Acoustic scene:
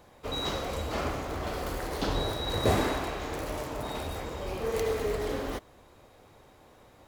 subway station